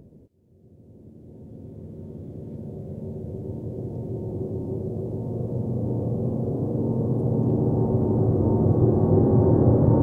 Dark Piano Tension
Reversed recording of hitting the low piano keys.
Dark horror scene or flashback building up to a particular moment before release.
Recorded stereo with a Zoom H4n.
approach, aptmosphere, build-up, buildup, cinematic, creepy, dark, daunting, drama, eerie, fear, flashback, hit, horror, murder, piano, reverse, reversed, scary, shock, stab, suspense, tension